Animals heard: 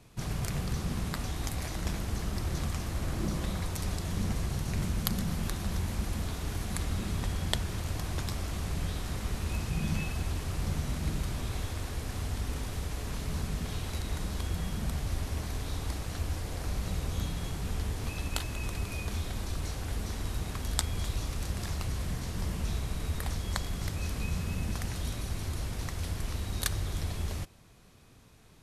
Black-capped Chickadee, Tufted Titmouse, unidentified bird